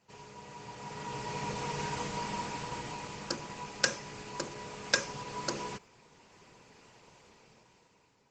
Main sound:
valve